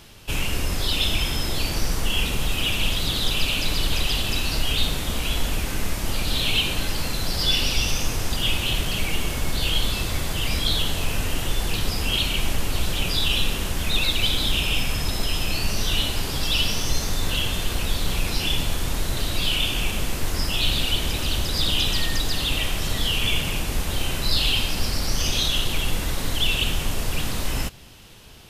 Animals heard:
Black-throated Blue Warbler, Black-throated Green Warbler, Eastern Wood pewee, Hermit Thrush, Ovenbird, Red-eyed Vireo